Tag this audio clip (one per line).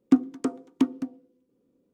bongo
drum
environmental-sounds-research
loop
percussion